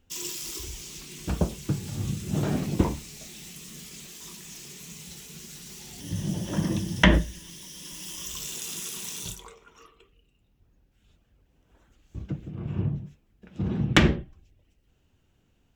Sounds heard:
running water, wardrobe drawer open close